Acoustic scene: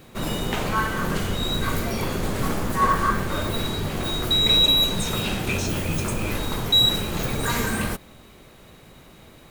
subway station